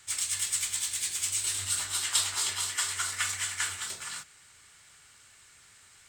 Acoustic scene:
restroom